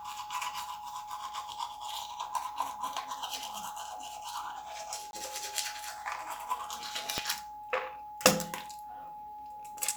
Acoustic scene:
restroom